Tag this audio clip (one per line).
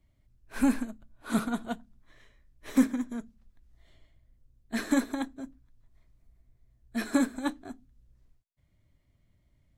Laughter
Woman
Breath